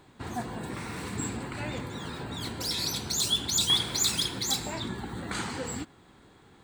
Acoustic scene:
park